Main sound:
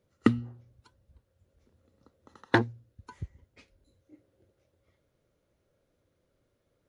laughter